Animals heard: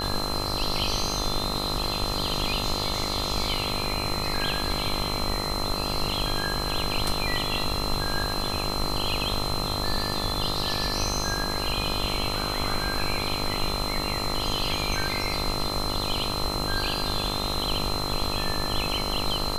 American Crow, Black-throated Blue Warbler, Blue Jay, Brown Creeper, Eastern Wood pewee, Ovenbird, Red-eyed Vireo, Rose-breasted Grosbeak, Wood Thrush